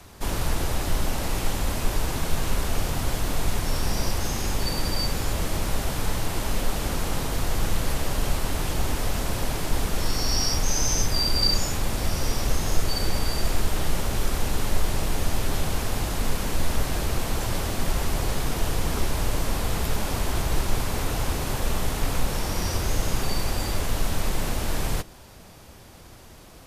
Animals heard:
Black-throated Green Warbler